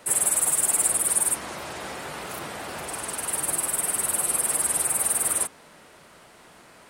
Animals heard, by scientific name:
Tettigonia cantans